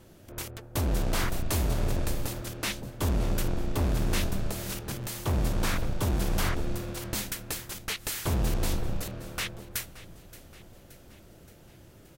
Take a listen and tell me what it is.
Noisy analog drum loop made with a distorded kick/snare, the stab is made using a Minimoog with soft reverb